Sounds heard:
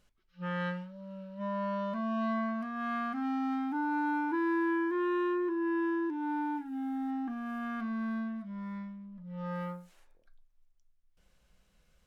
wind instrument and woodwind instrument, musical instrument, music